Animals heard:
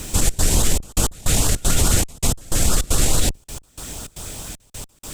American Crow, Red-eyed Vireo